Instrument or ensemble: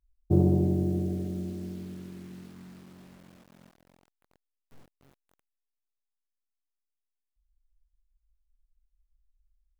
timpani